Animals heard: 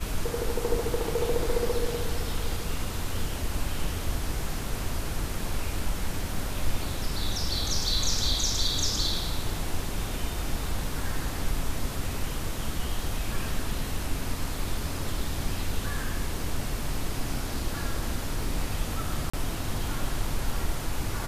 American Crow, Ovenbird, Pileated Woodpecker